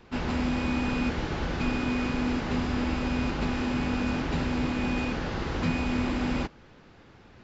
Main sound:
slide rail